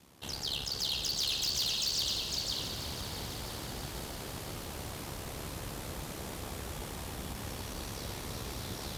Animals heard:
Ovenbird